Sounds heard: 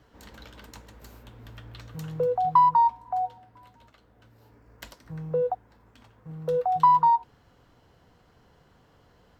keyboard typing, phone ringing